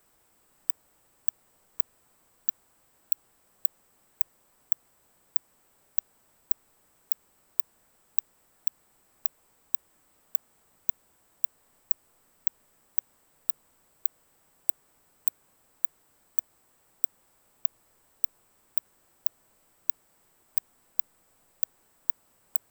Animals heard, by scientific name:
Cyrtaspis scutata